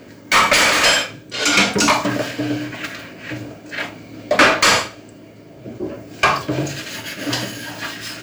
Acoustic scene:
kitchen